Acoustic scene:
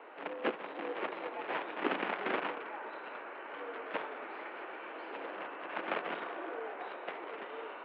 residential area